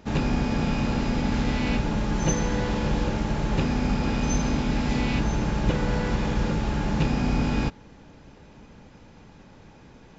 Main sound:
slide rail